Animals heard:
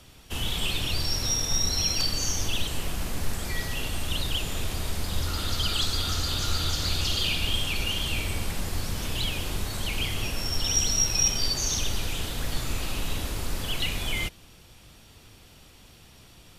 American Crow, Black-throated Green Warbler, Ovenbird, Red-eyed Vireo, Veery, Wood Thrush